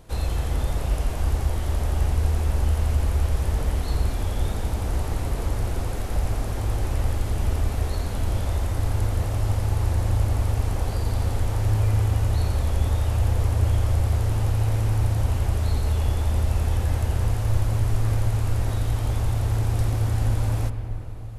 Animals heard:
Eastern Wood-Pewee